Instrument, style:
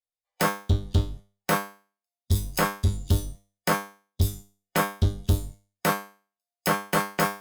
drum kit, rock